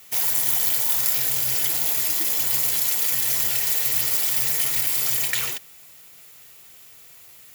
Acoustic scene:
restroom